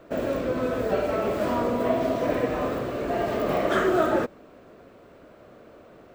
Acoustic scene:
subway station